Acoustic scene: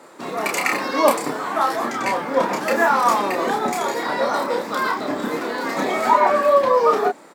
park